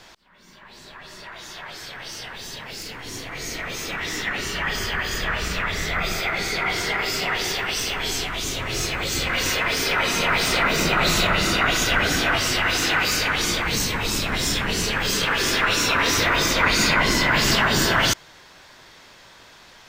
Phaser Effect 002
audacity, Effect, Phaser